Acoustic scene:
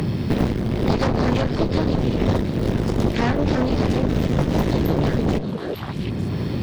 bus